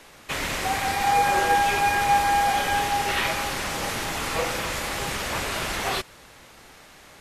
18.03.2010: about 16.00 tenement courtyard ambience on Górna Wilda street on Wilda district in Poznań (Poland). general ambience of the courtyard. The first one warmer day in that year. There are audible: two janitors who are coughing, barking dog, some puff-puff sound (I have no any idea from where) and the traffic sound in the background.
ambience, barking, city, coughing, courtyard, field-recording, janitor, noise, poland, poznan, squel, voices, wilda